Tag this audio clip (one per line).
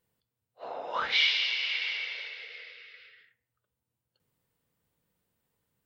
whoosh
sound-effect
soft
voice